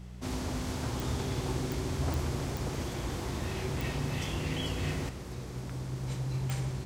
Recorded at Monkey Jungle. A single Lar Gibbon calling throughout the recording, with movement from Long-tailed Macaques and some calls. There are also some birds in the background and some traffic towards the end.